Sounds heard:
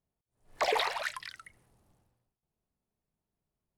water, splash and splatter, liquid